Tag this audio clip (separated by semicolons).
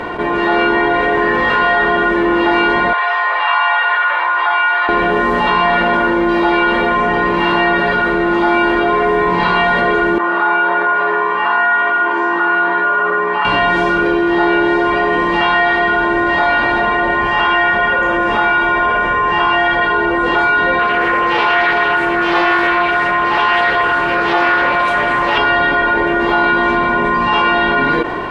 clock; chime; bells; church-bell; ringing; cathedral; bell; ring; church; dong; clanging